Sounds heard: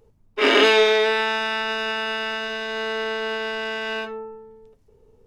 bowed string instrument, musical instrument, music